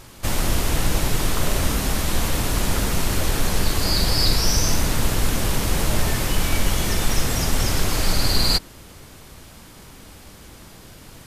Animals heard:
Black-throated Blue Warbler, Hermit Thrush, Nashville Warbler, Pine Warbler